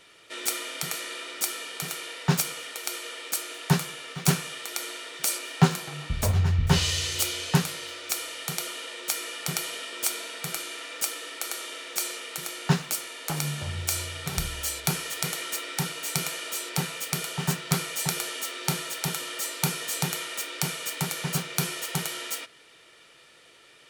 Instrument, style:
drum kit, jazz